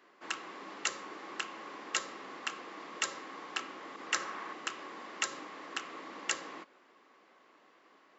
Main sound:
valve